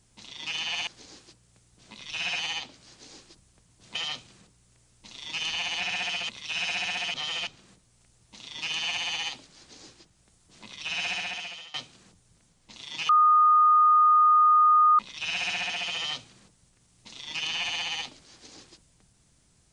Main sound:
sheep or goat bleat